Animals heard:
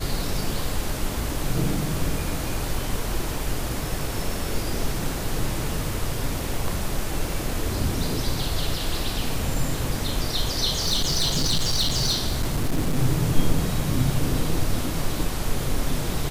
Black-throated Green Warbler, Common Yellowthroat, Hermit Thrush, Northern Waterthrush, Ovenbird